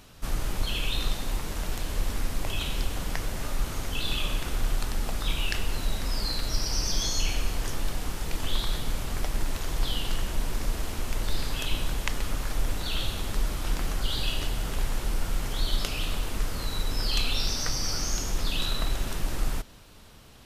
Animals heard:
Black-throated Blue Warbler, Red-eyed Vireo